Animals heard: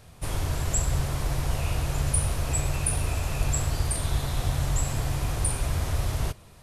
unidentified bird